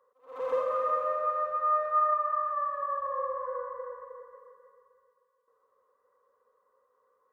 howl processed sound